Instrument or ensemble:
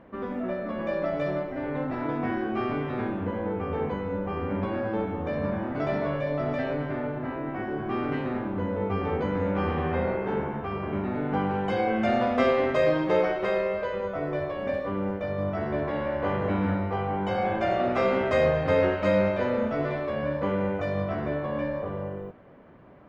solo piano